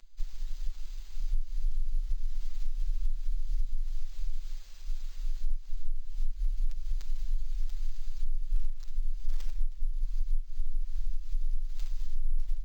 Recording on a top of the cliff in Pembokshire. Sound of wind and sea far below.